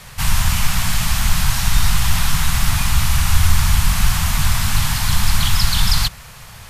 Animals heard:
Ovenbird